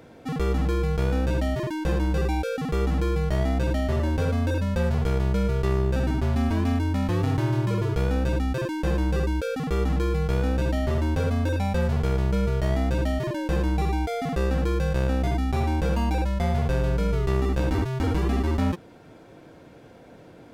Chiptune Loop Episode 04
Useful for 2d pixel games.
Thank you for the effort.
cool, original, melody, beepbox, old, tune, school, sample, 8bit, loop, sound, music, retro, effect, computer, Chiptune